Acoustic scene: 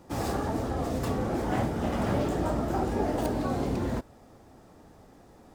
crowded indoor